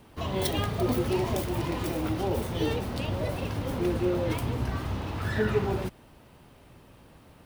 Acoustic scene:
park